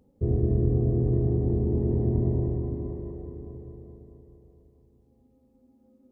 Ambient level / location night sound 5
Level sound, ambient.